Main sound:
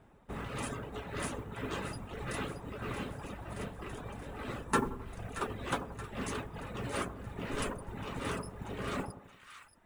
truck